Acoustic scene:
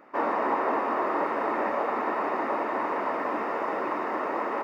street